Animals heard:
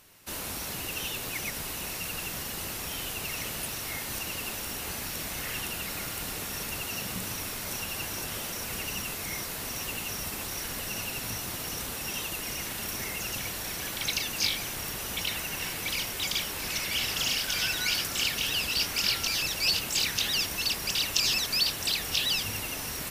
White-browed Sparrow-Weaver